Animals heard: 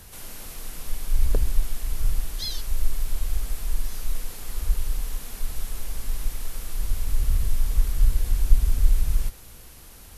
Hawaii Amakihi